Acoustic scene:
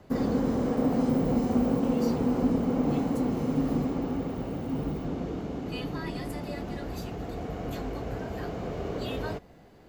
subway